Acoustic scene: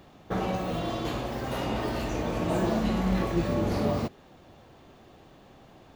cafe